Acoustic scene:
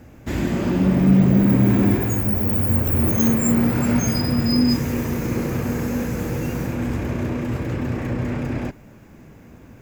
street